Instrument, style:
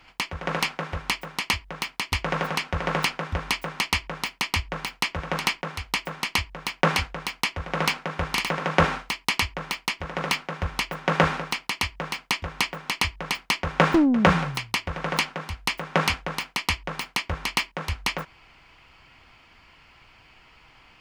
drum kit, neworleans